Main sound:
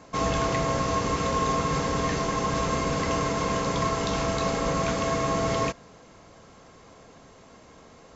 pump